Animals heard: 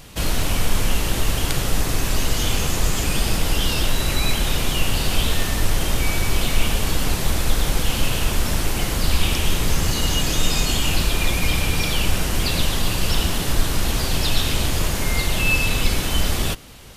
American Goldfinch, Blackburnian Warbler, Hermit Thrush, Red-eyed Vireo, Scarlet Tanager, Tufted Titmouse